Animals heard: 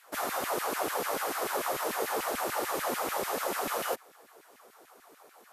Hermit Thrush